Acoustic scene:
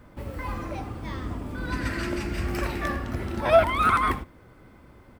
park